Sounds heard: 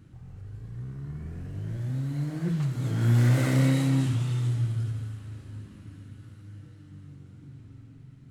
motorcycle, motor vehicle (road), vehicle